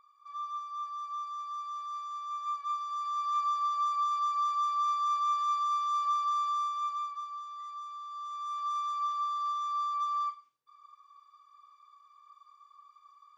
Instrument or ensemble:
baroque alto recorder